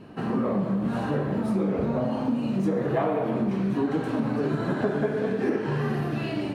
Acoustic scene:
crowded indoor